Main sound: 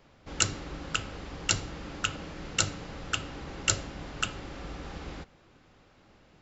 valve